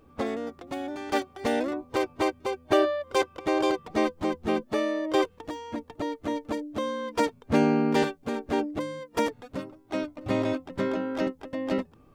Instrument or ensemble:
acoustic guitar